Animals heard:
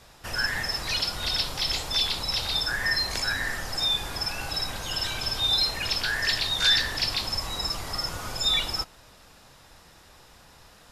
Gray-backed Camaroptera